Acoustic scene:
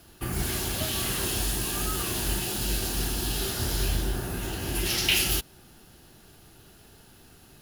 restroom